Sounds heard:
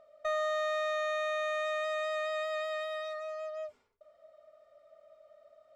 wind instrument and woodwind instrument, musical instrument, music